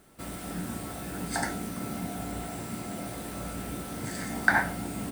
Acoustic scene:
kitchen